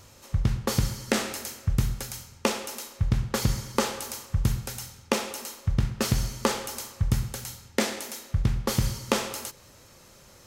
Funk Shuffle 90BPM